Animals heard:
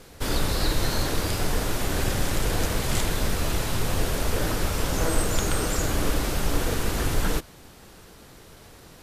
Black-throated Blue Warbler, Blackburnian Warbler